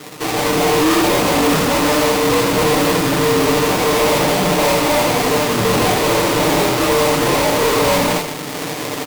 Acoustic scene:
crowded indoor